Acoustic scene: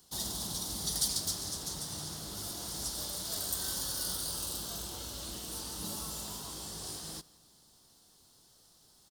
street